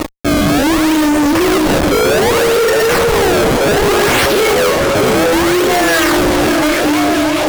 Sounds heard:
female singing, human voice, singing